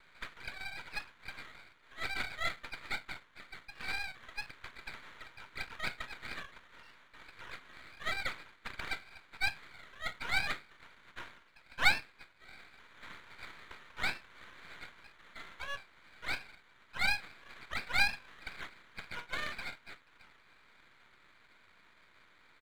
birds-inbigcage
Sound of birds in a cage
Own recording, zoom H4N